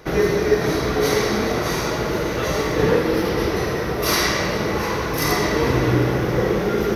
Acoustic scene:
restaurant